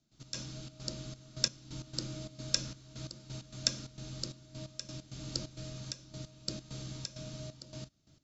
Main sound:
valve